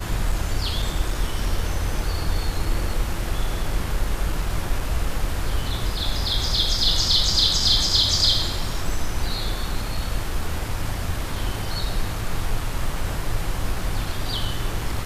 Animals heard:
Black-throated Green Warbler, Blackburnian Warbler, Blue-headed Vireo, Ovenbird